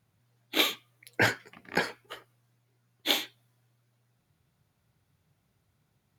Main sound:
sigh